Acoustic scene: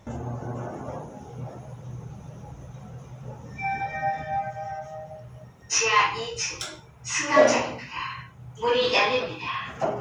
elevator